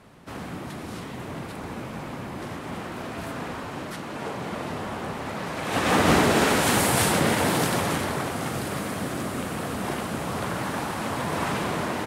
walkdeepsand wavesandwater
walking at a medium speeding in an ocean side park
beach, feet, footsteps, ocean, steps, walking, water